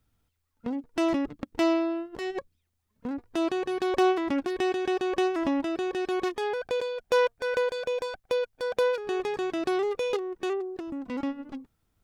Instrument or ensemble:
acoustic guitar